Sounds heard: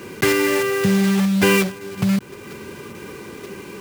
electric guitar, guitar, plucked string instrument, musical instrument, music